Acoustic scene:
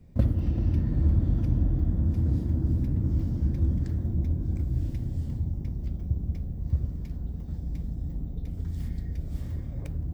car